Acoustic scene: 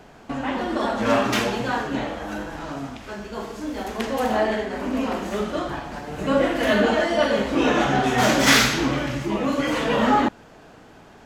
crowded indoor